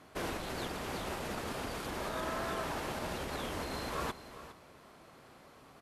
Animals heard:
Erckel's Francolin, Eurasian Skylark